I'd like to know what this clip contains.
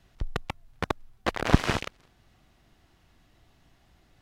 Short clicks, pops, and surface hiss all recorded from the same LP record.
glitch, analog